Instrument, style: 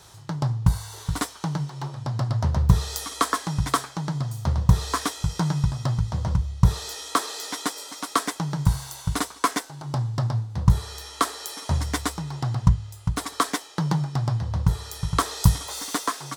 drum kit, rock